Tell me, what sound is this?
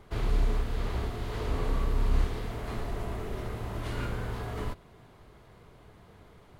This was recorded in my kitchen next to a railway, late at night when there was maintenance going on on the line. A heavy unit called a tamper went past, tamping down the ballast (stones) that go under the tracks. Lots of sub-bass as the whole building gets vibrated and at -04:29 a balanced teapot lid puts itself onto the teapot.